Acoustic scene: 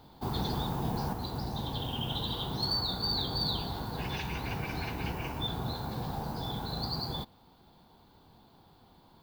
park